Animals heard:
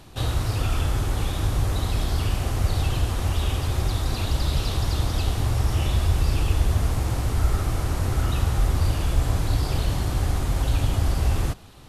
American Crow, Ovenbird, Red-eyed Vireo